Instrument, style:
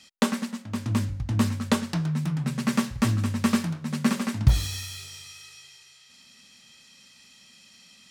drum kit, hiphop